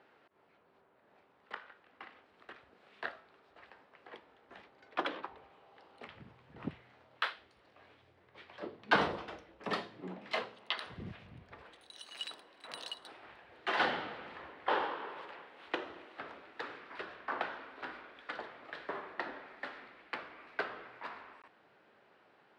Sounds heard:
door open close, footsteps, keychain